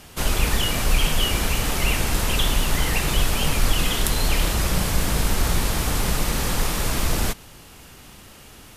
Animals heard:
American Robin